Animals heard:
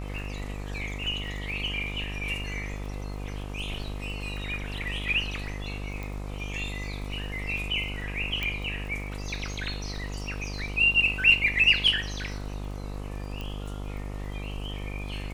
Iiwi, Omao, Red-billed Leiothrix